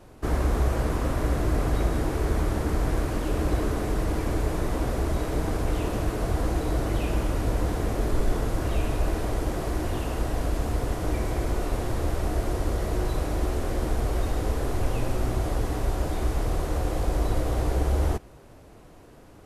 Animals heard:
unidentified bird